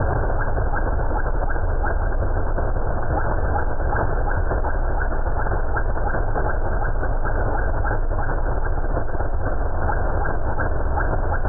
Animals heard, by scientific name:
Leptodactylus notoaktites